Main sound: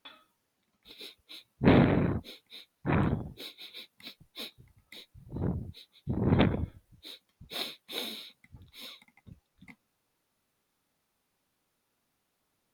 sniff